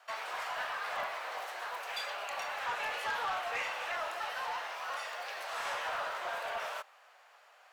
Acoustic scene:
crowded indoor